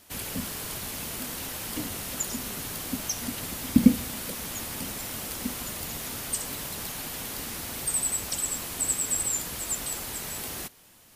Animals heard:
Mouse-colored Penduline-Tit